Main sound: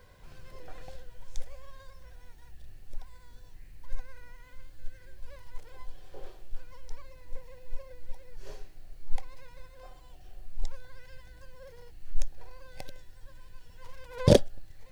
mosquito